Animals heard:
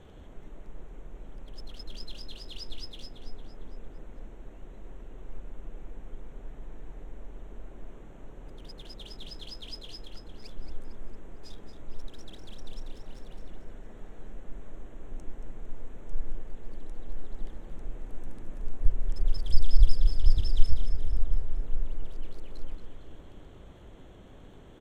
Hawaii Amakihi, House Finch